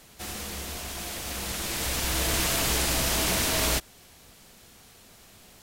A complex sequence of effects.